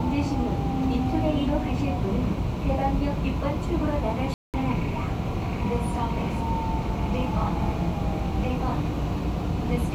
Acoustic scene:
subway